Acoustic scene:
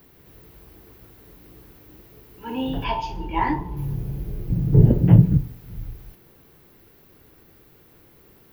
elevator